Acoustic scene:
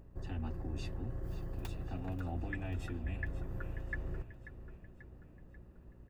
car